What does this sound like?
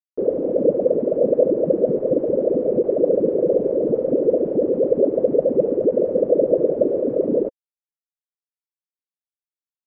This is not a recording of bubbles -- it is a synthetic loop that only sounds something like bubbles. Created in cool edit pro.